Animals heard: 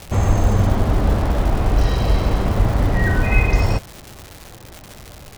Wood Thrush